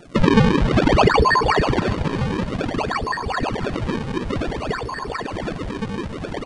thunder birds ping pong
Deep thunder followed by birds and atmo.